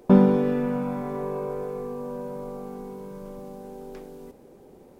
Me and a friend were allowed access into our towns local church to record their wonderful out of tune piano.